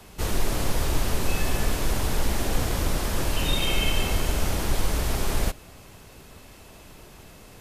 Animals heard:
Wood Thrush